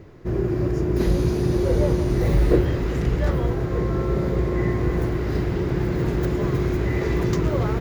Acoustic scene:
subway